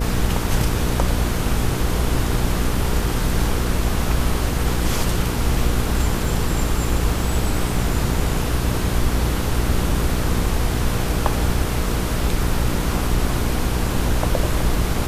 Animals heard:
Golden-crowned Kinglet